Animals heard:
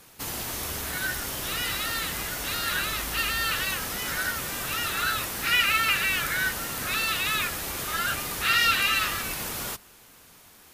Hadada Ibis